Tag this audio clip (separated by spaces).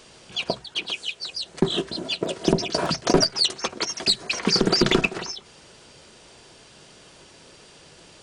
bird cheep chick animal box